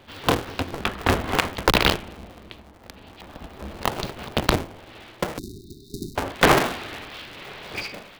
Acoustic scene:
elevator